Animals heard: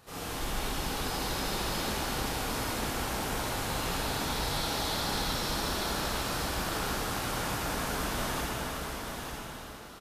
Ovenbird